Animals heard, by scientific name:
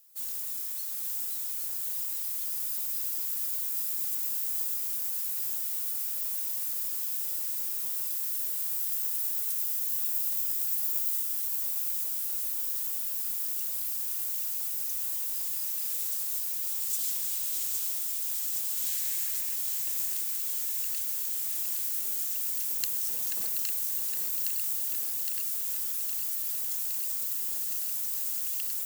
Chorthippus bornhalmi